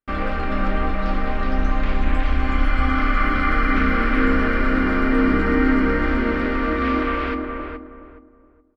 Made with reason + absynth mastered and mixed in Audition.Tried to make a unique heavenly sound so... enjoy :]
angel, vocal, synth, cinematic, trip, hell, female, demon, pad, ambience, chord, heaven, ghost